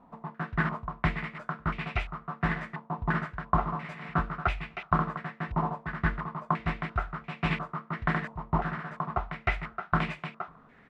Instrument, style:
drum kit, latin